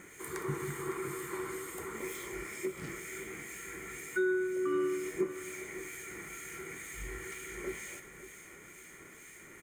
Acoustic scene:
car